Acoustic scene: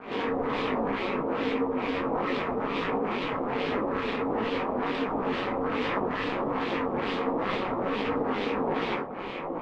car